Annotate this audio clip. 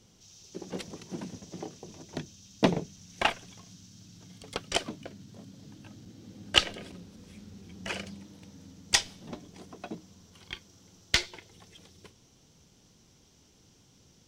Moving fire wood from a wheelbarrow to a woodpile. Small pieces, mostly scrap firewood - not logs. Cicadas can be heard in the background.